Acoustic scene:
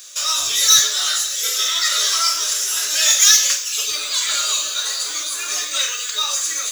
crowded indoor